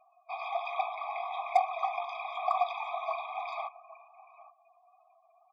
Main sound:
pump